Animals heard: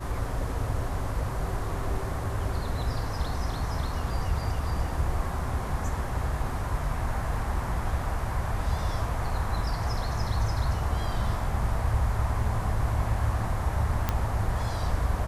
American Goldfinch, Gray Catbird